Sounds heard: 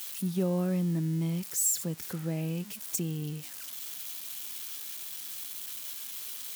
female speech and woman speaking, speech, human voice